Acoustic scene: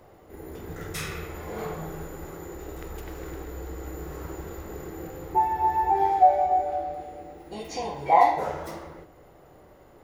elevator